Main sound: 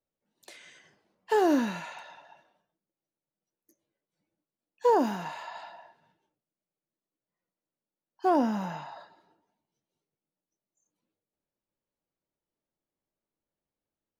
sigh